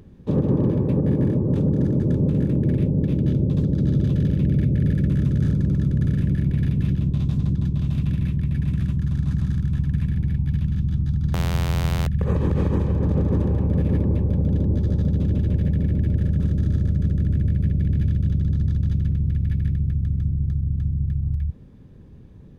Digitally stretched synthesised phrase transformed into series of explosion-like and rattling sounds. Created with speach synth, sampler and reverberator.